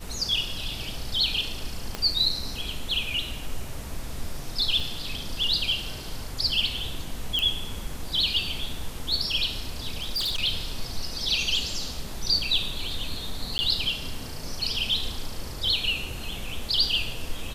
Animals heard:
Chimney Swift, Chipping Sparrow, Red-eyed Vireo